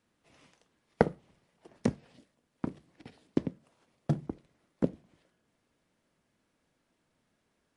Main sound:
footsteps